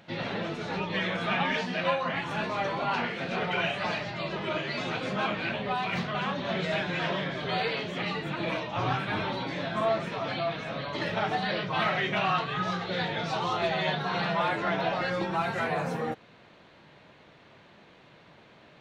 noisy cambridge pub
I needed the sound of a busy pub that was noisy enough that people were shouting to each other. This was recorded in a busy Cambridge pub, UK, on a cold Saturday night in January.